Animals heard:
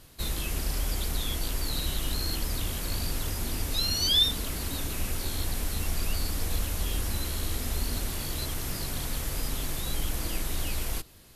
Eurasian Skylark, Hawaii Amakihi